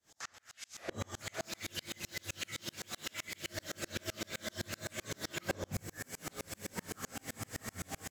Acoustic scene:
restroom